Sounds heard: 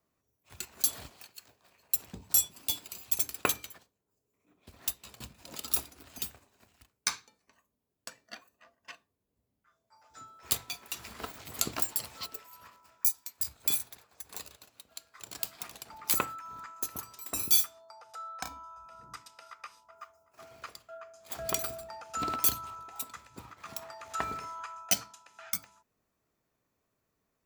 cutlery dishes, phone ringing